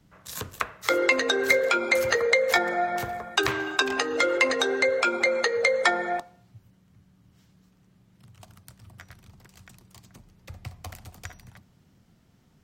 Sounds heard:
bell ringing, keyboard typing, phone ringing